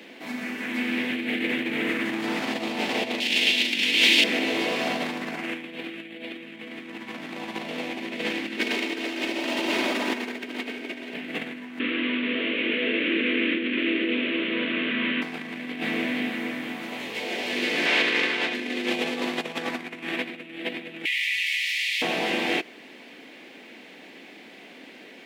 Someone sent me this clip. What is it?
Smooth Strings
Strings and synth, a smooth, bright, full sound, good for background or use as a loop in your composition. This was actually made from the same midi's that I used for Drum Rhythms, recorded at my keyboard and processed through the virtual synth in the daw.
dreamy, background, enigmatic, improvised, uplifting, airy, orchestral, futuristic, movie, vibrant, pad, experimental, instrumental, atmospheric, atmosphere, spacey, synth, ethereal, light, bright, strings, synthesizer, music, ambience, cinematic, warm, film